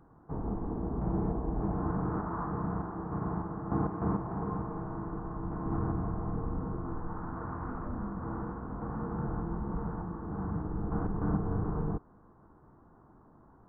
Fx_Soundscapes from manipulating samples(recording with my Zoom H2)